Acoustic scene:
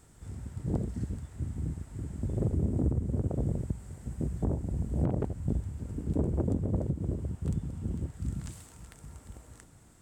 residential area